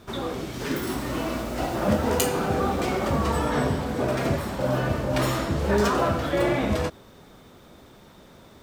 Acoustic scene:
restaurant